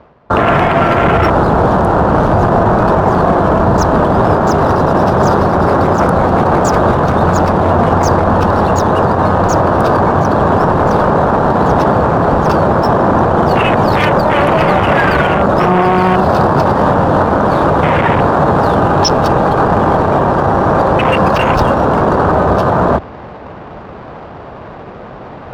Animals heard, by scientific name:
Gryllotalpa africana